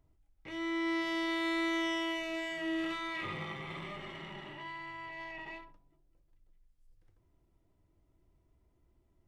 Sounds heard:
bowed string instrument, musical instrument, music